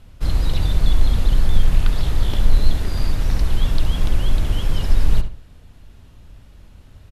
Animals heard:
Eurasian Skylark